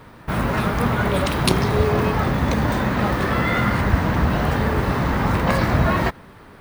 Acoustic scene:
residential area